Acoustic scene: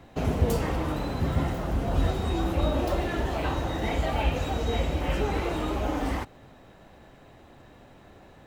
subway station